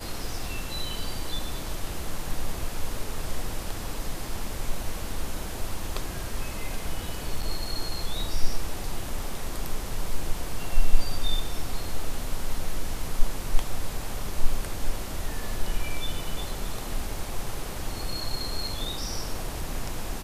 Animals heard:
Black-throated Green Warbler, Hermit Thrush